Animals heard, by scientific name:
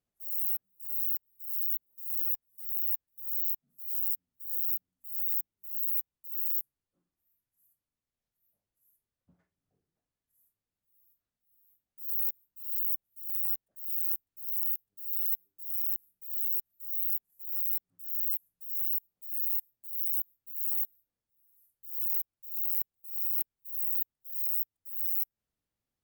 Uromenus brevicollis